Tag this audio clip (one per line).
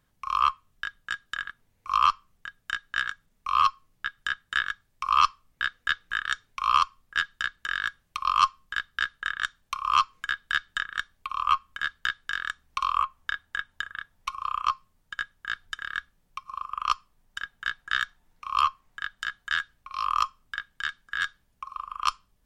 handheld
Guiros
percussional